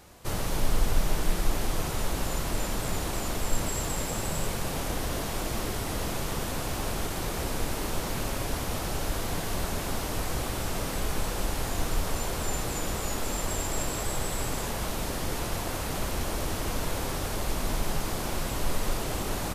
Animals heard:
Golden-crowned Kinglet